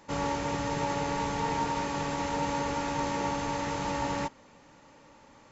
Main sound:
fan